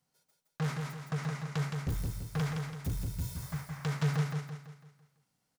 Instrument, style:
drum kit, neworleans